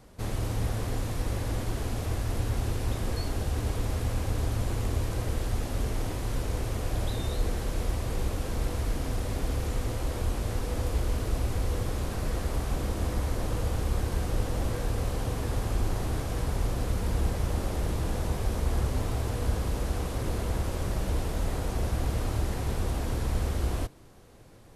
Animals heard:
Eastern Wood-Pewee